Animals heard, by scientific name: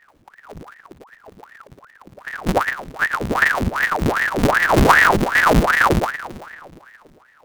Omocestus viridulus